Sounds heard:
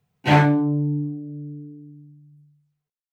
bowed string instrument, musical instrument, music